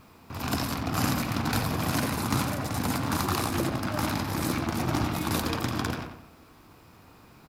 walking and dragging the suitcase down to sidewalk
suitcase, sidewalk, walking